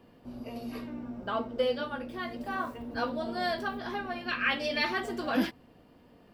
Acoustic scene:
cafe